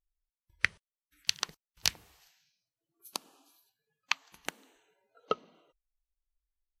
Knuckles Cracking
152, crack, cracking, GARCIA, joints, knuckles, MUS, SAC